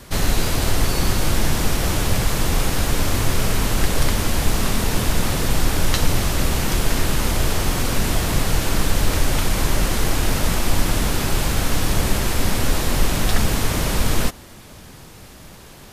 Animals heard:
Winter Wren